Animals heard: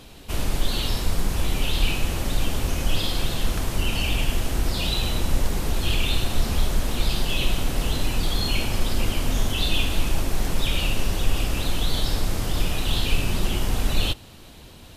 Red-eyed Vireo